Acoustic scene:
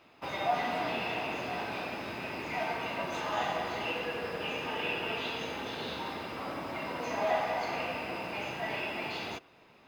subway station